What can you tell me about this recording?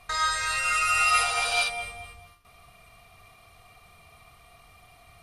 Another take on "magic." Something higher-pitched.
wizard, sparkly, game-sound, witch, wand, fantasy, magic, fairy, spell, rpg, warlock, game, magician, effect, magical, adventure